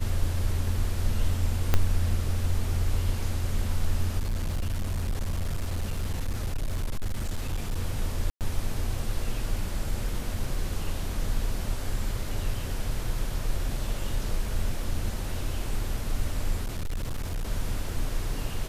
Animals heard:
Hermit Thrush, Red-eyed Vireo